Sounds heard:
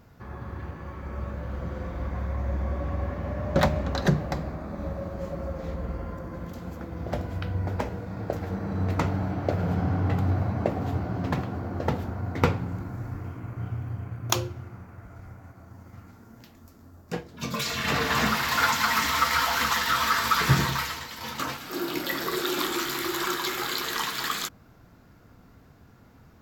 door open close, footsteps, light switch, running water, toilet flushing